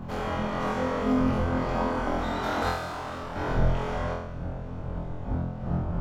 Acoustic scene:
subway station